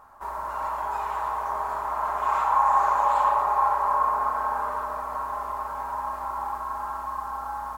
SC Agnews 11 power pylon
Contact mic recording of a power pylon on Lafayette Street in Santa Clara, California, north of Fairway Glen Drive. Recorded July 29, 2012 using a Sony PCM-D50 recorder with a wired Schertler DYN-E-SET contact mic. Traffic noise, resonance, leaves scratching the surface of the pole in the wind.